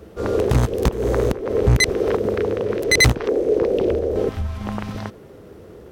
2-bar loop that is a combination of 3 samples: some bleeps, a dark pad, and some glitchy noise; made with processing in Audiomulch and Adobe Audition
sound-design, noise, 2-bars, pad, loop, glitch, bleep, rhythmic, processed